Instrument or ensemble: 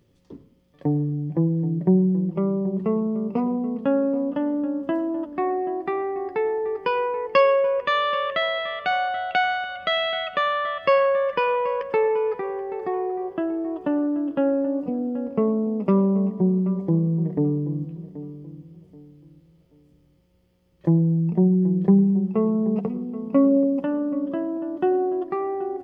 electric guitar